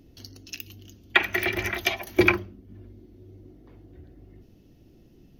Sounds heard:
keychain